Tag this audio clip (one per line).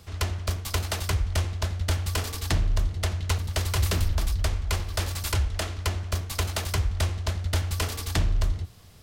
Drum
Loop